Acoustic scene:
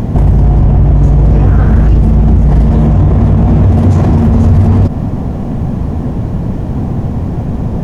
bus